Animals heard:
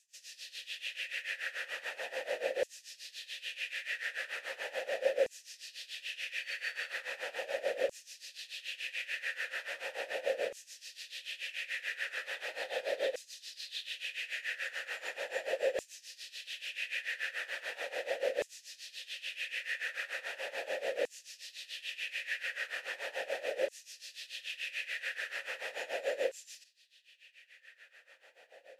Black-throated Green Warbler, Golden-crowned Kinglet, Ovenbird